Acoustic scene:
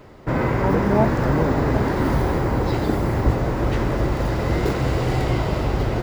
residential area